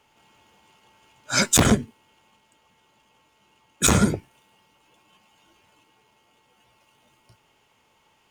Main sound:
sneeze